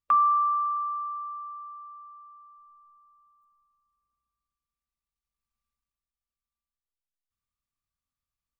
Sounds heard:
piano, keyboard (musical), musical instrument, music